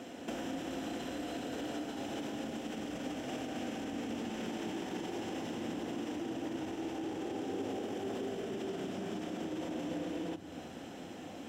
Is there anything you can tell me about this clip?
chilly hell
horror-effects, hell